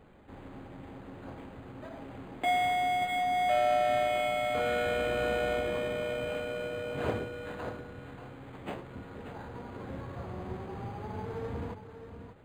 Sound of the People Mover Detroit (no airco, not much people)